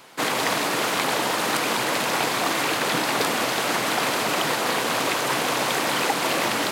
Mountain River
Noise of a small river in the mountains. Please write in the comments where you used this sound. Thanks!
creek, current, field-recording, flow, nature, river, stones, stream, water, waterfall